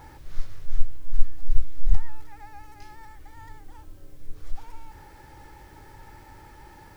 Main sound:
mosquito